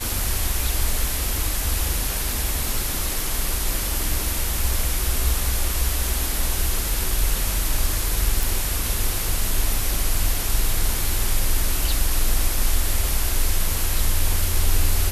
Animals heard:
House Finch